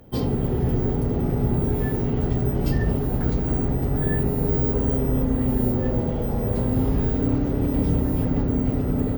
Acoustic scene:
bus